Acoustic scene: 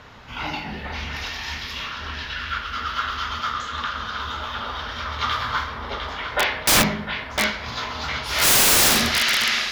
restroom